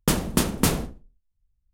iron snare recording in H4n ZooM at iron box car